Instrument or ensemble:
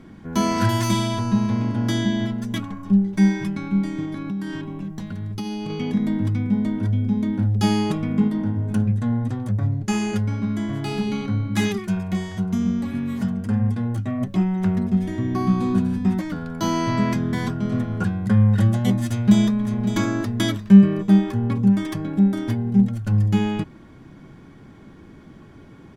acoustic guitar